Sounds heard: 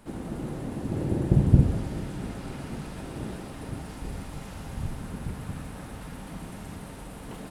thunder, thunderstorm